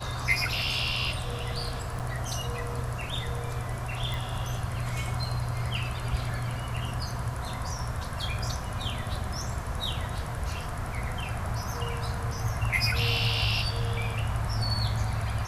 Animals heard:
Gray Catbird, Red-winged Blackbird, Swamp Sparrow